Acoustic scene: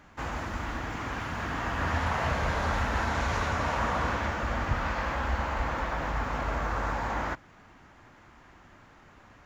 street